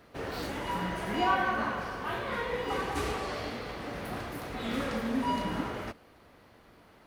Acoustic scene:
subway station